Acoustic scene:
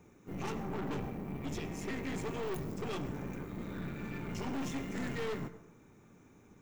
car